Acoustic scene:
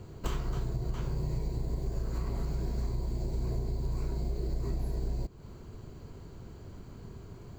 elevator